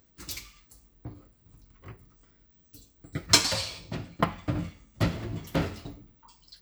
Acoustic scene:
kitchen